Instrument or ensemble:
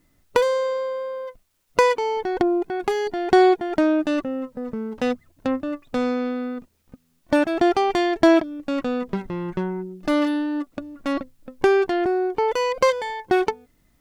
acoustic guitar